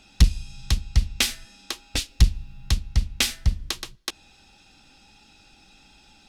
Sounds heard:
drum kit, percussion, musical instrument, music